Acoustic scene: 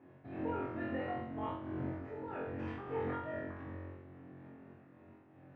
crowded indoor